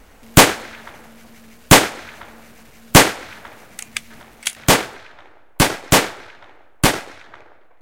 three shots and reload
Three gunshots, then reload and another four shots.
shot, boom, bangs, series, reload